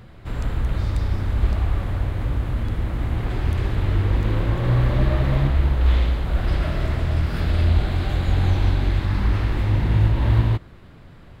Marble Arch - Girl riding a horse
london, city, station, field-recording, underground, london-underground, metro, tube, binaural, train